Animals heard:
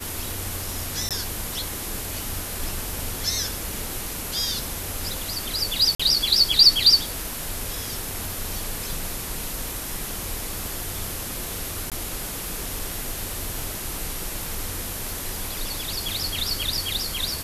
Hawaii Amakihi